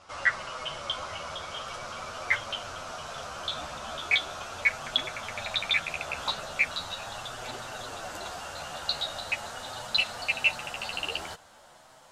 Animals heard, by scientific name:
Boana bischoffi, Leptodactylus latrans, Sphaenorhynchus surdus